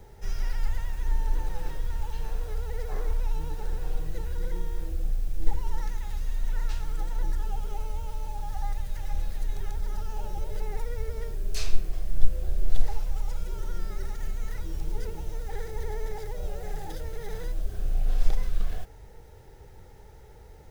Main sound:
mosquito